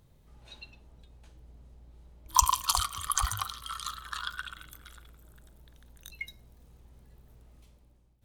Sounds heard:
liquid